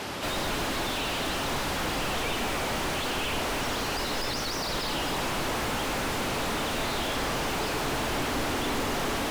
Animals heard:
Red-eyed Vireo, Yellow-rumped Warbler